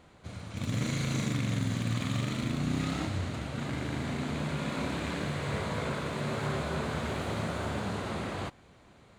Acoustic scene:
street